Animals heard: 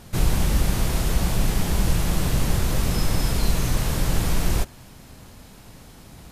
Black-throated Green Warbler